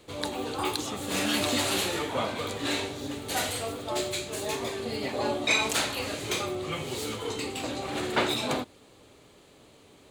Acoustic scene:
restaurant